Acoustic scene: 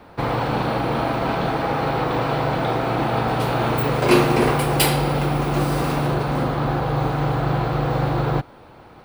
elevator